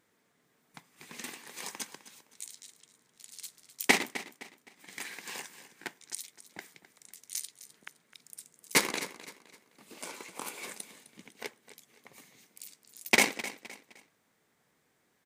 DiceRollingSounds Cardboard
This file contains the sounds of various dice rolling on a cardboard surface. It is less obvious what die type is rolling or the number because of the muting effect of cardboard.
Dice rolling sounds. Number of dice: 1, 5, and 10+ samples. Type of dice: d2 (coin), d4, d6, d8, d10, d12, d20, d100 (two d10's). Rolling surfaces: wood, tile, and glass.
d10, d100, d12, d20, d4, d6, dice, die, game, roll, rolling, rpg, throw, throwing